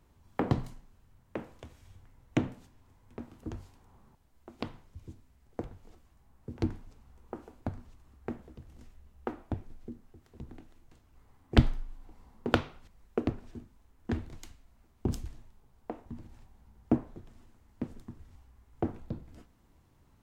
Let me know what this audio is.
The sound of boots on wood.
Wood, Boot, Footsteps